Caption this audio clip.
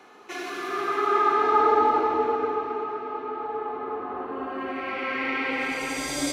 Creepy Cavern
A weird sound I made in Audactiy with just my voice xD
Creepy, Weird, Factory, Audacity, Synthetic, Machinery, Halo, Machine, Modulation, Voice, Strange, Sci-Fi